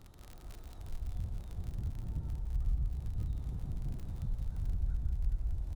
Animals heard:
Canada Goose, Red-winged Blackbird